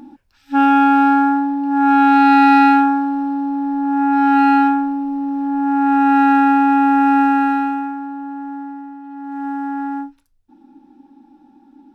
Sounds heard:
wind instrument and woodwind instrument, musical instrument, music